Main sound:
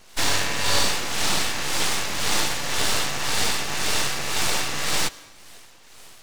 pump